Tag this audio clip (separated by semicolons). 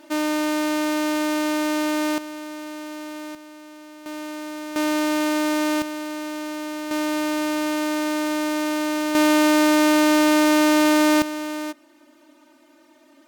clean; oscillator